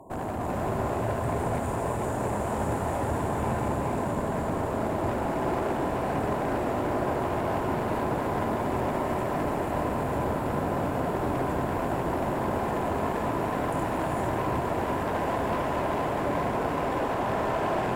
streetlife butane salesman 1
Street salesman of butane gas cylinders (Barcelona).
Recorded with MD MZ-R30 & ECM-929LT microphone.